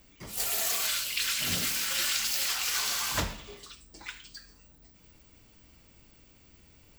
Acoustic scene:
kitchen